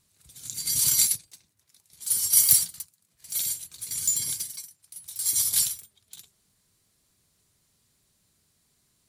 Moving cutlery.
{"fr":"Couverts 4","desc":"Bouger des couverts.","tags":"assiette couvert cuisine fourchette couteau cuillère"}
spoon, fork, knife, steel, metal, rummaging, kitchen, cutlery